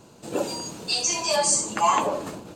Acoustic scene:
elevator